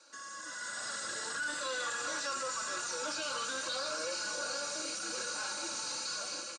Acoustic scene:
restaurant